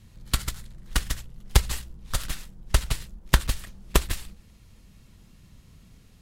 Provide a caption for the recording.
Toro Corriendo
a bull running in the grass